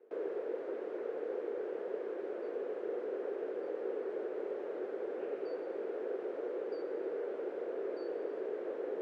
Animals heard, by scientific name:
Barbitistes serricauda